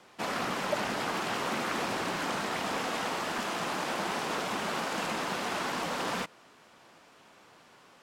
Water sounds, rushing river